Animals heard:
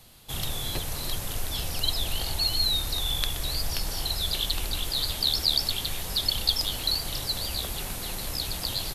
Eurasian Skylark